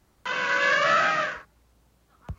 elephant animal sounds
animal, elephant, sounds